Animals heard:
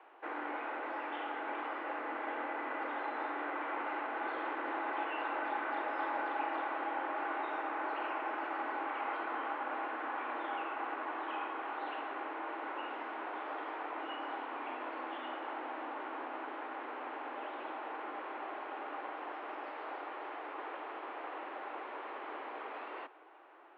Gray Catbird, Ovenbird, Yellow Warbler